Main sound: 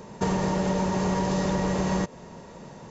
pump